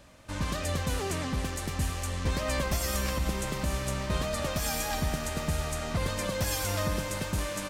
Melody written in FL Studio. (First part)
dark, electronic, pad, space, space-pad, synth